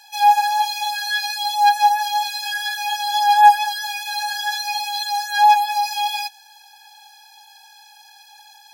Q Saw LFO-ed filter sweep - G#5
This is a saw wave sound from my Q Rack hardware synth with a low frequency filter modulation imposed on it. Since the frequency of the LFO is quite low, I had to create long samples to get a bit more than one complete cycle of the LFO. The sound is on the key in the name of the file. It is part of the "Q multi 004: saw LFO-ed filter sweep" sample pack.
electronic, filtered, saw, waldorf, synth, multi-sample